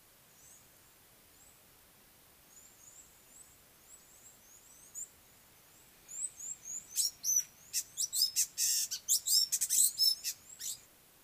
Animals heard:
African Gray Flycatcher, Red-cheeked Cordonbleu